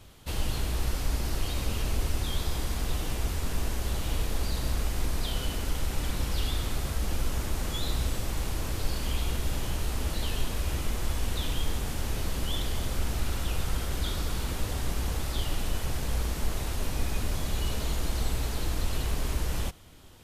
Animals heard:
Blue-headed Vireo, Golden-crowned Kinglet, Ovenbird, Red-eyed Vireo, Wood Thrush